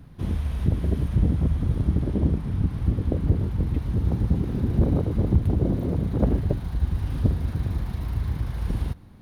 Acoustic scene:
street